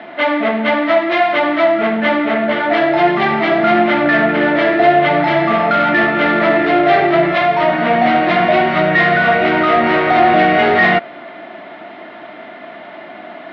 Epic song
epic, organ, string, synthesizer